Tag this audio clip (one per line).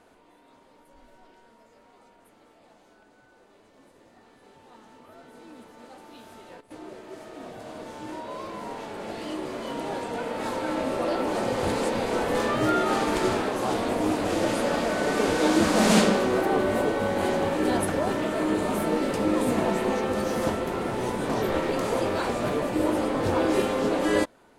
strings
theatre